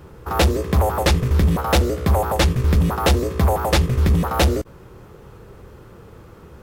electro wave
dance, electronic, electronica, mix, techno